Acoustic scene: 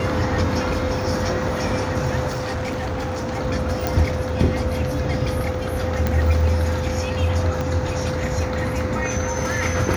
street